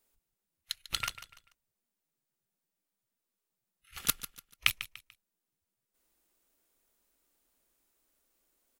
Small Padlock opening closing
A small padlock being opened and closed. This is one of multiple similar sounds in the same sound pack.
close, closing, door, fence, gate, key, keying, keys, lock, locked, locking, open, opening, padlock, shut, unlock, unlocking